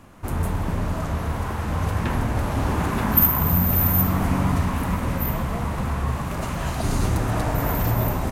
Urban street sounds Bloor St W Toronto 29 May 2011
A field recording made as I walked on the North side of Bloor St W, near Shaw Street in Toronto on the evening of 29 May 2011. This is a commercial strip with many Ethiopian bar-restaurants, outside of which men gather to smoke and have conversation. You can hear some of these as we pass along Bloor, as well as the conversations of other passers-by. These sounds are pretty typical of this section of Bloor on a fine spring evening. Recorded with a Roland R05 and accessory stereo directional microphone.
city-streets, field-recording, sidewalk-conversations, street-sounds, toronto, traffic-noise